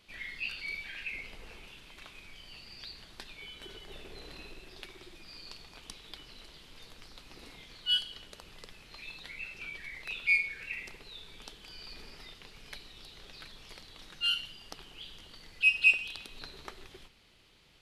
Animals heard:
Iiwi, Red-billed Leiothrix